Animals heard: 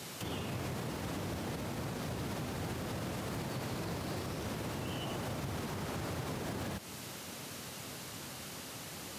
Black-throated Blue Warbler, Veery